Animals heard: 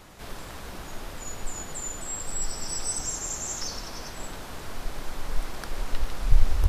Golden-crowned Kinglet, Northern Parula